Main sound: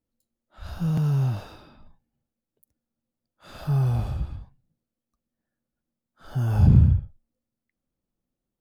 sigh